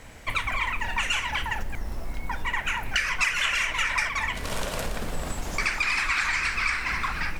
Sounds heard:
bird vocalization and bird call and bird song, crow, bird, wild animals, animal